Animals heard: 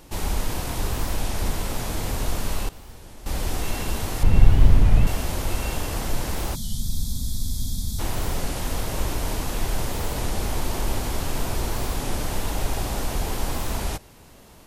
Red-breasted Nuthatch